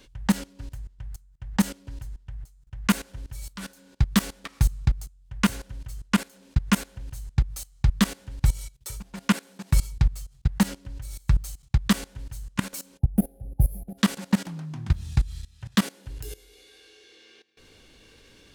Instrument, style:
drum kit, rock